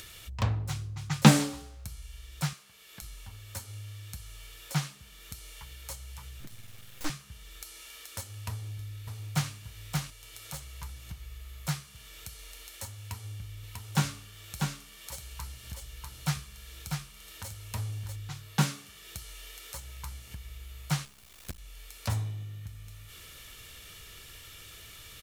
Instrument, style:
drum kit, soul